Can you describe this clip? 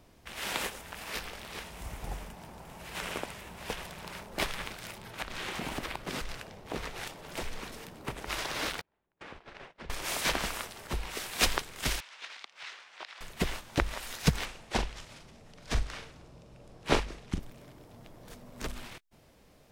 08 Footsteps on leaves; close; open space
Footsteps on leaves; Close; open space; footsteps; leaves; bass walking step walk